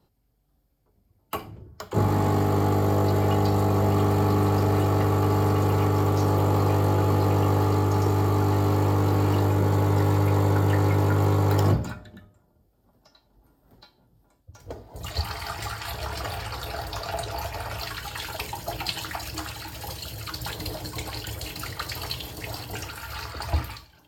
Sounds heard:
coffee machine, running water